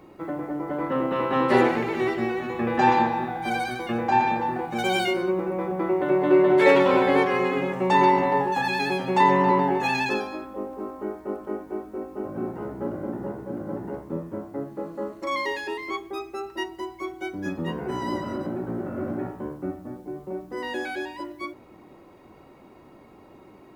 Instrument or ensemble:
accompanied violin